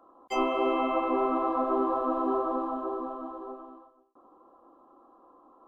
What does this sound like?
Angel chorus1
artificial, game, fx, fantasy, science-fiction